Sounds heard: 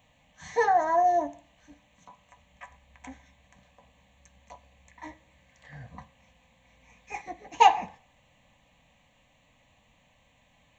speech, human voice